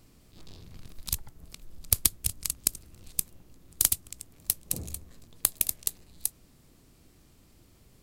This is a collection of various sounds I recorded, including beads, a t-shirt, and a pen.